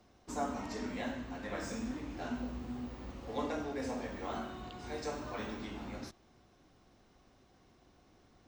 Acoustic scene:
cafe